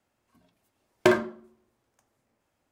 Closing a Toilet Lid